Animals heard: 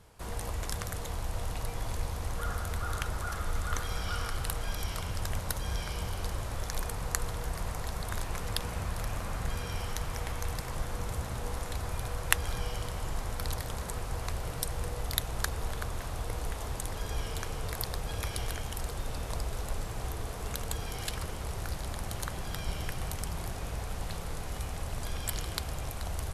American Crow, Blue Jay